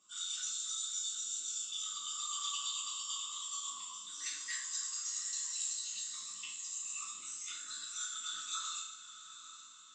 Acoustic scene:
restroom